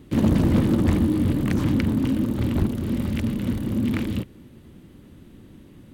Bike downhill
This is a mountain bike subjective field recording. Bike velocity download. The micro is in the bike. Micro: AUDIO-TECHNICA condenser (mono) AT835b in a DAT SONY TCD-D7. Digital transfer to PROTOOLS. Place: Sant Quirze del Valles, Catalonia, Spain.